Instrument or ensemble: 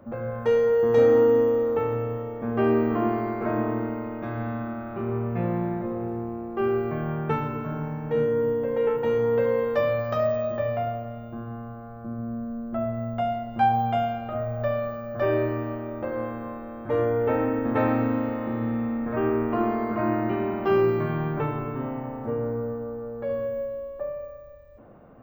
solo piano